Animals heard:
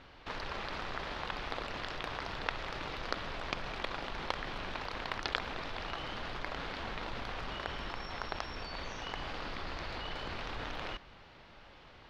Black-throated Green Warbler, Pine Warbler, Unknown